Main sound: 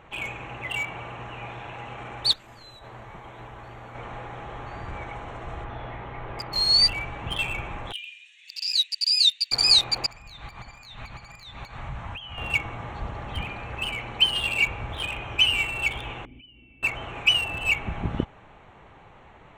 bird chirp